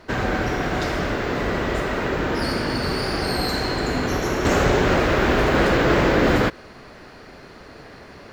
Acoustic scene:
subway station